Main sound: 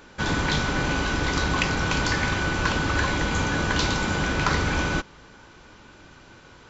pump